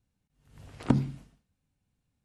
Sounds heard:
percussion, musical instrument, music